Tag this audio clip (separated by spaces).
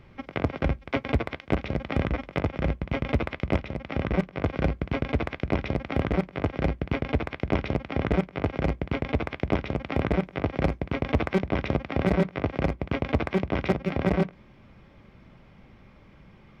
atari circuitbent lofi loop